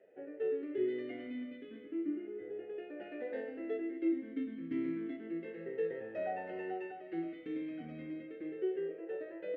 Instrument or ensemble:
solo piano